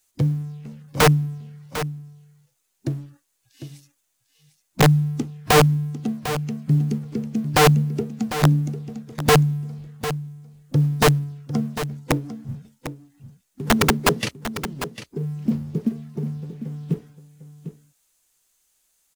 This is just me banging on my bongos. It's really just sampler food.